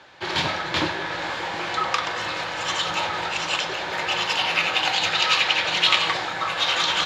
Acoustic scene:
restroom